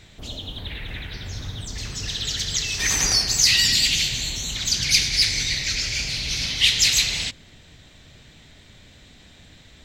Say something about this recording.
Burst of birdsong
Part of a longer, quieter recording. All of a sudden "Hell" broke loose. FR-2le oade recorder and Sennheiser MKH40 microphones.
bird, birds, birdsong, field-recording